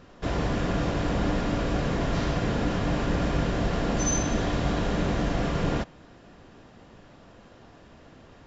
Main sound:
fan